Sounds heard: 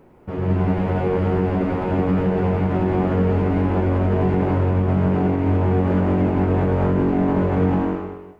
musical instrument, music